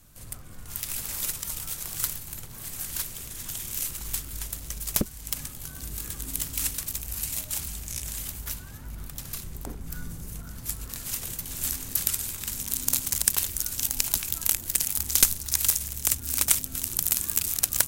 VELD SHRUBS
This is the record of shrubs being moved by hand.